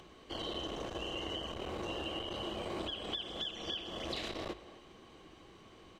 Bushland/Forest Dense Birds and Trees
Recording of ambient birds and some wind through the trees at Point Halloran. This sample has dense birds and very light wind.
Captured with a BP4025 microphone and ZOOM F6 floating-point recorder.
trees, forest, ambient, field-recording, birds, nature, bush, wind, ambience